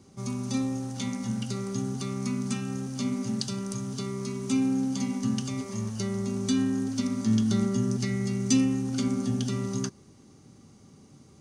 RAIN SOUNDS2 Guitar
A collection of samples/loops intended for personal and commercial music production. For use
All compositions where written and performed by
Chris S. Bacon on Home Sick Recordings. Take things, shake things, make things.
samples, Folk, indie, drum-beat, loops, harmony, acapella, guitar, beat, looping, acoustic-guitar, whistle, loop, drums, percussion, vocal-loops, Indie-folk, bass, rock, synth, voice, free, original-music, sounds, melody, piano